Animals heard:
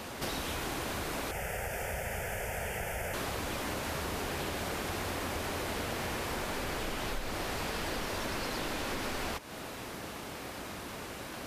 Black-throated Blue Warbler